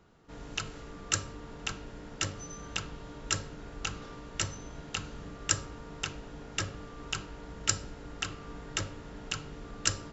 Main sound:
valve